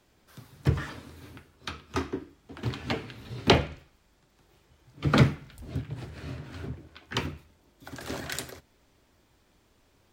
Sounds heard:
wardrobe drawer open close